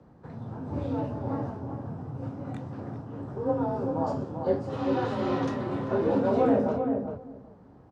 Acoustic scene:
crowded indoor